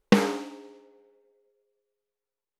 PearlVinniePaulSnakeskinSnare14x8Rimshot
Vinnie Paul custom 14x8 inch snare drum by Pearl.
acoustic, stereo, drums